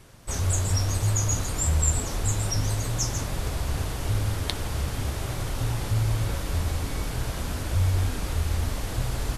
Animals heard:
Chestnut-capped Brushfinch